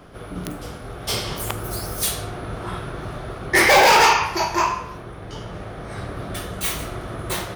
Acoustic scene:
elevator